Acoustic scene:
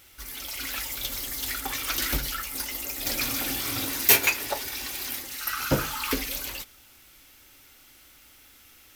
kitchen